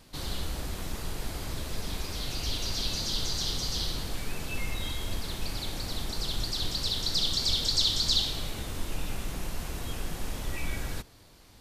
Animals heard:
Ovenbird, Wood Thrush